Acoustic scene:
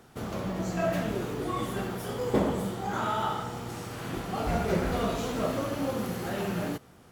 cafe